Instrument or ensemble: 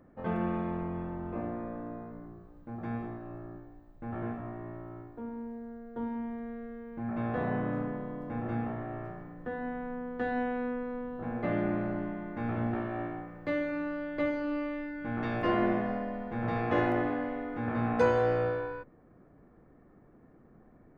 solo piano